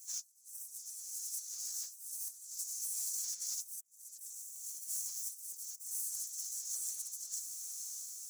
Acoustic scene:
cafe